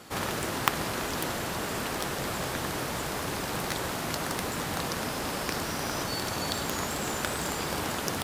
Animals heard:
Black-throated Green Warbler, Blackburnian Warbler, Golden-crowned Kinglet